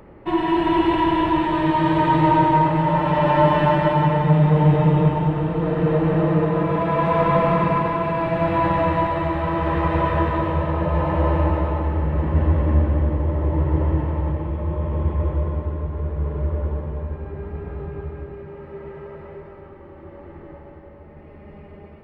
ZERILLO Alexandre 2015 2016 Banshee
Based on the sound of a creaking door. We shortened it to keep the creaking part. It's an alternative version of the "Doorzilla Reborn" with a Paulstretch effect (Stretch : 10 / Resolution : 0.25) and less Tremolo. It is a bit long but I think it's good to create a tense ambience.
Description selon Schaeffer :
Continu Varié
Son cannelé
Harmonique caverneuse, âpre, organique.
Timbre rugueux comme un hurlement d’outre-tombe.
Chevrotant.
L'attaque est abrupte, bien que non violente.
Variation serpentine.
Site